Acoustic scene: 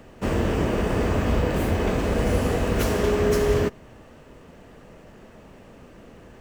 subway station